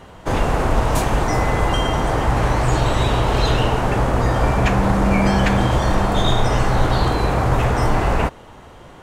windy porch morning A
Breezy morning on my old porch. Highway noise, birds, and windchimes. Recorded with a Rode NT4 Mic into a Sound Devices Mixpre preamp into a Sony Hi-Md recorder. Transferred Digitally to Cubase For Editing.
austin, traffic, city, birds, chimes